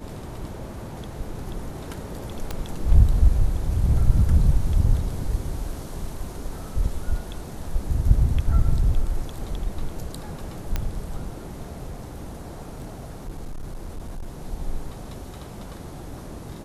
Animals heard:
Canada Goose